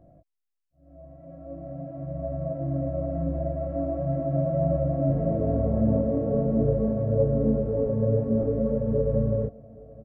Depressive atmosphere
A short song that I made using Cubase and some plugins.
atmosphere, Depressive, melody